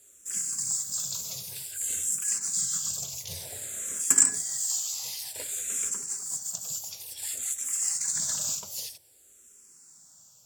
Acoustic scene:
kitchen